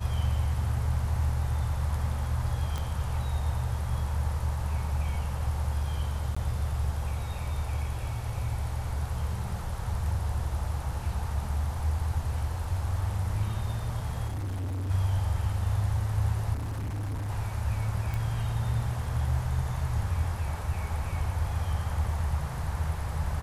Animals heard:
Black-capped Chickadee, Blue Jay, Tufted Titmouse